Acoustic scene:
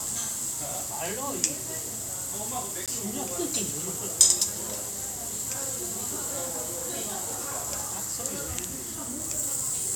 restaurant